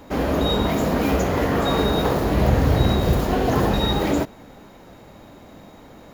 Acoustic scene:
subway station